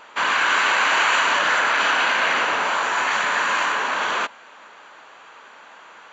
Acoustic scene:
street